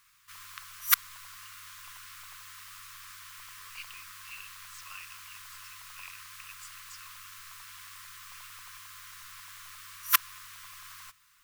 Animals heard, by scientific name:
Poecilimon affinis